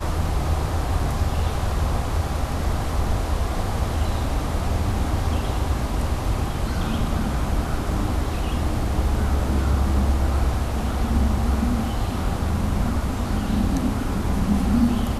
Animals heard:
Red-eyed Vireo